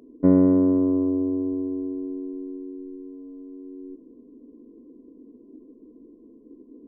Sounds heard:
acoustic guitar, guitar, plucked string instrument, musical instrument, music